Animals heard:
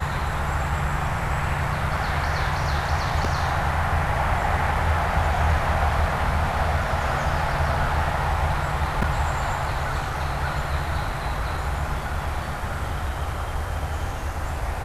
Northern Cardinal, Ovenbird